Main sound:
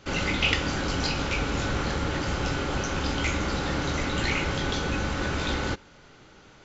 pump